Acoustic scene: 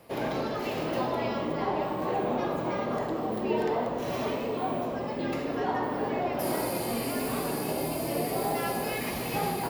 cafe